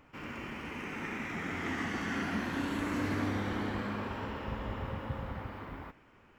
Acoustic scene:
street